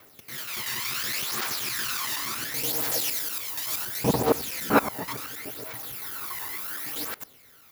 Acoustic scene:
restroom